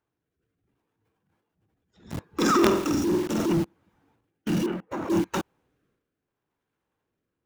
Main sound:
cough